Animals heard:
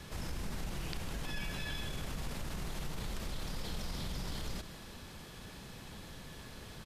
Blue Jay, Ovenbird, Unknown Mammal